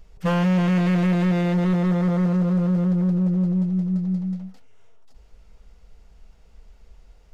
TS semitone trill f2
jazz, sampled-instruments, sax, saxophone, tenor-sax